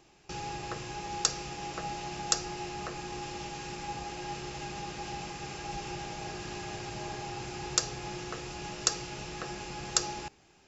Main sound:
valve